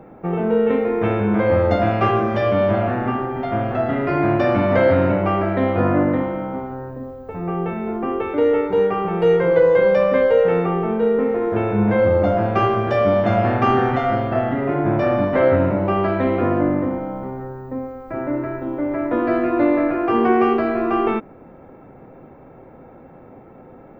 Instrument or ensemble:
solo piano